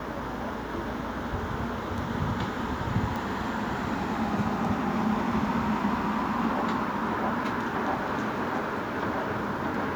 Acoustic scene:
street